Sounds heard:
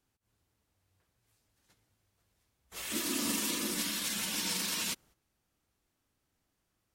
running water